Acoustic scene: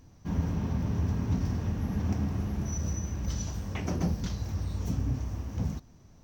bus